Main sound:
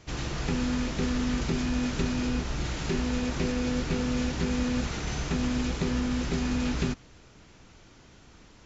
slide rail